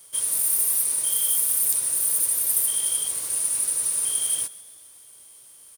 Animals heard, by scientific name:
Pholidoptera stankoi